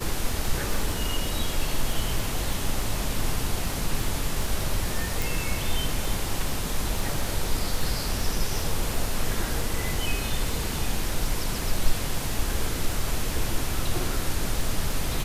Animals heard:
Hermit Thrush, Northern Parula, Yellow Warbler